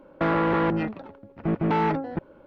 Randomly played, spliced and quantized guitar track.